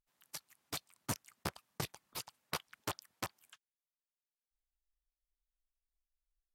Sound I used in my Gifleman cartoon to simulate the sound of a walking poop